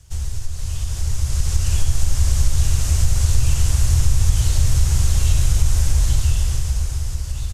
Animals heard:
Red-eyed Vireo